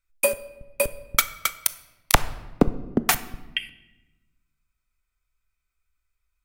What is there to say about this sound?
jigsaw beats
mish mash mix of hard percussive sounds generated with NI software
beat, bump, drum, static